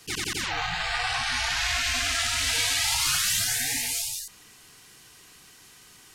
Exhausted laser jingle component